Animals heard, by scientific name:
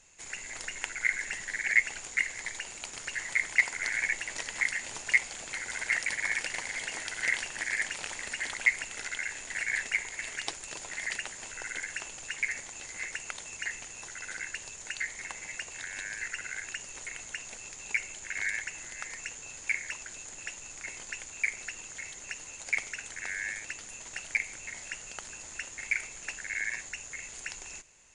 Leptodactylus podicipinus, Pithecopus azureus